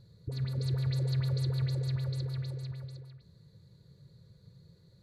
KOUDSI Linda 2015 2016 strangemachine
*You hear the distant sound of a machine and try to avoid it, maybe it can harm you... or it can make you disapear. You forgot to bring weapons with you and all you can find on this planet are silver colored stones and sand… You have to play it safe.*
For this sound, I generate a tone with a sinusoidal waveform. I also applied effects (Wahwah, Fade out) and changed the speed and pitch. Everything was made on Audacity.
Description du son :
V’’ : Itération varié
1) Masse: groupe nodal c’est-à-dire plusieurs sons complexes.
2) Timbre harmonique: son riche en harmoniques, brillant
3) Grain: le son est lisse car le son de base est une fondamentale pure (sinusoïde).
4) Allure: il comporte un léger vibrato car il y a une modulation périodique du son, c’est-à-dire que la hauteur du son autour de sa tonalité varie.
5) Dynamique: l’attaque du son est brute, le son débute directement sans fondu d’ouverture.